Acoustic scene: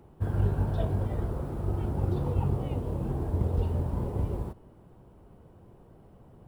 residential area